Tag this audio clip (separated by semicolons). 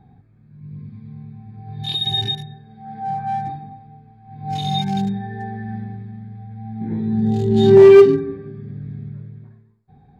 feedback; guitar